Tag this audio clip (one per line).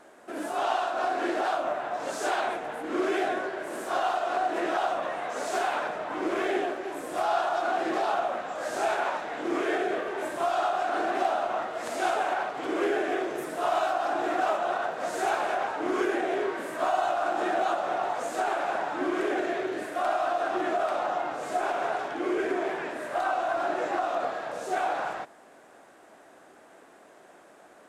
arab
crowd
field-recording
Protest
spring